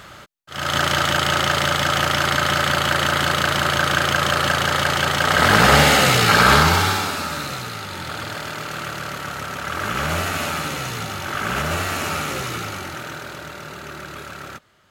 Diesel engine idle and gas
Recorded from a Mercedes.
car, diesel, Engine, gas, motor